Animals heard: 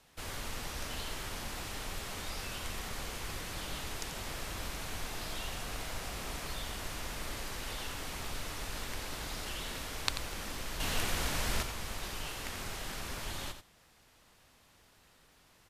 Red-eyed Vireo